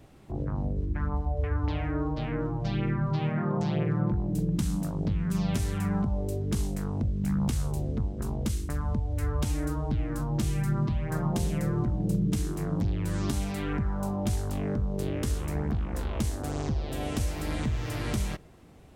Synthwave / Techno Song Created with a Novation Circuit
February 2019